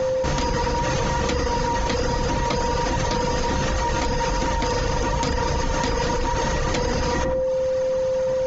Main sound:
slide rail